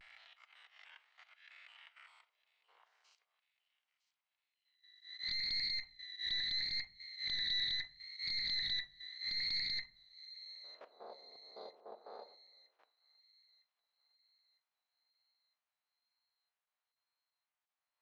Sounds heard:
keyboard typing, phone ringing